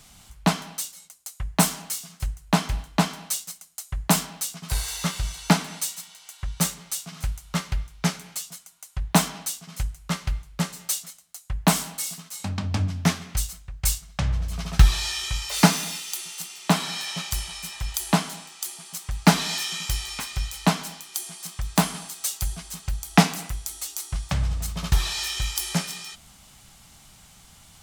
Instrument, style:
drum kit, funk